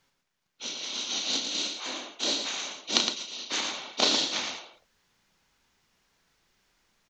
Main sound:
sniff